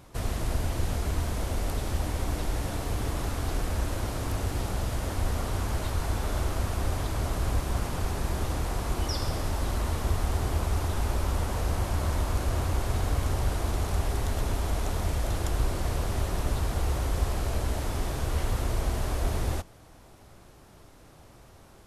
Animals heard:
European Starling